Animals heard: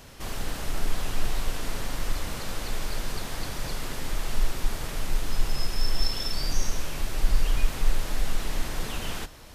Black-throated Green Warbler, Ovenbird, Red-eyed Vireo